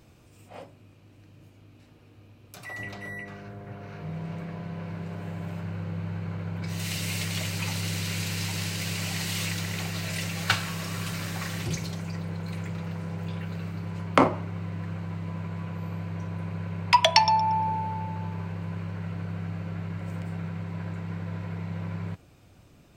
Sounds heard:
cutlery dishes, microwave, phone ringing, running water